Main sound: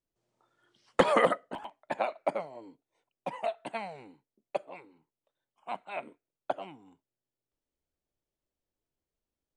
throat clearing